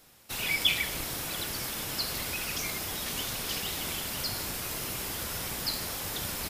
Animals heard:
Mariqua Sunbird